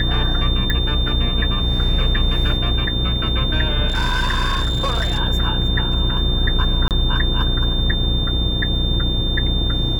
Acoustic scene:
car